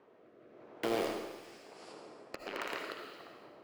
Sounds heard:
fart